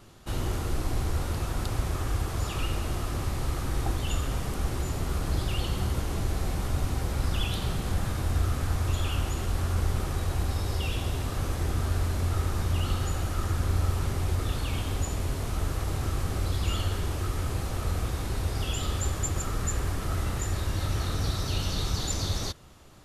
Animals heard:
American Crow, Black-capped Chickadee, Ovenbird, Red-eyed Vireo